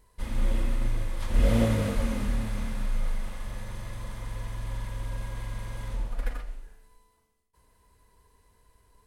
Starting the engine of my car.